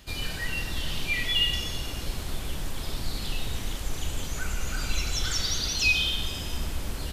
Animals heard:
American Crow, Black-and-white Warbler, Black-capped Chickadee, Chestnut-sided Warbler, Pine Warbler, Red-eyed Vireo, Wood Thrush